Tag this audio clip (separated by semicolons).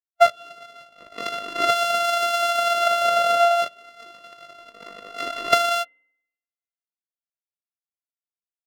distortion; noise; pulsating; interference; shortwave; industrial; radio; white-noise; am; electronic; frequency-sweep